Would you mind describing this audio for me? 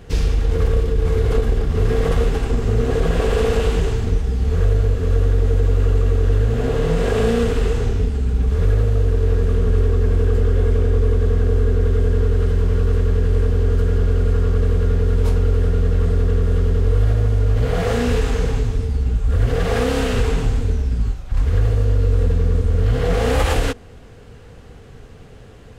Maserati Exhaust all
automobile, car, engine, ignition, sports, vehicle